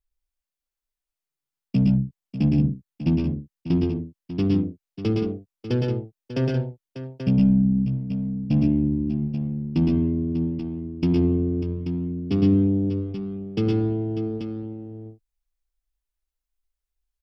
Bass Notes(Raspier) 003
This sample was made in Ableton 7, using Raspier V1.0 a bassguitar VST plugin, further processed through a bassguitar amp simulator (from the Revalver MkIII VST plugin).Raspier is a free VST plugin. I tried it out but could never get a convincing acoustic or electric guitar sound out of it. SO I lost interest and there it lingered for many months on my VST directory.More recently I found it again on the internet, but on reading the text on the webpage, it was described as a bassguitar. I remembered I accidentally had got some nice bass sounds out of it when I first tried it so I gave it another go.The results are in this sample pack, and I think they are quite good.For best results you want to put it through a Bassguitar Amp + cabinet simulator.
electric, dry, bass, bassguitar